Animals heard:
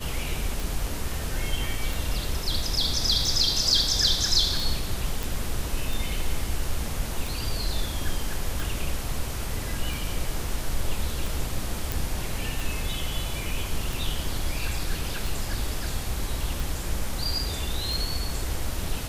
American Robin, Eastern Wood pewee, Hermit Thrush, Ovenbird, Scarlet Tanager, Wood Thrush